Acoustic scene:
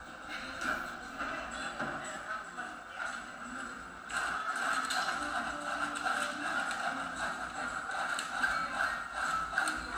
cafe